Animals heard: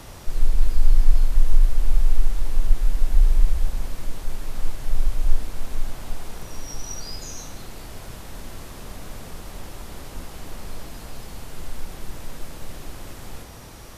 Black-throated Green Warbler, Yellow-rumped Warbler